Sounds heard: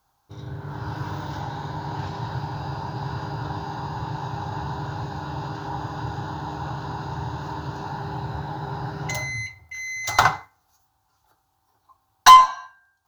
cutlery dishes, microwave